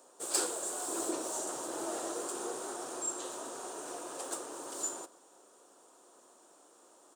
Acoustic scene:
subway